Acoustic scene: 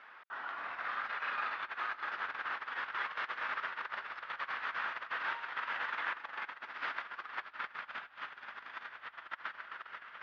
residential area